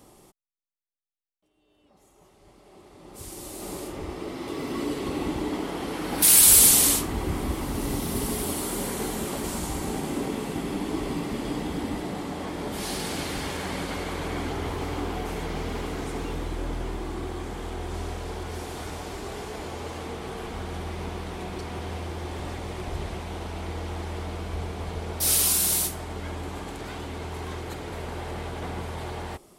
Recording of a train arriving at a station, remaining in the station and then leaving. Note- There is some minor wind noise.
This recording took place in November of 2015 at Meadowhall train station. Recorded with a ZOOM H2next portable mic.